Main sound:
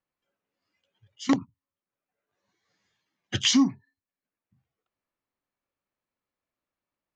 sneeze